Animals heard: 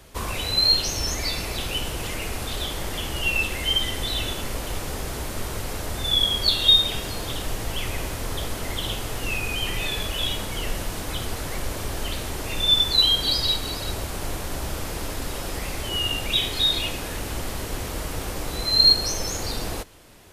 Black-headed Grosbeak, Common Raven, Hermit Thrush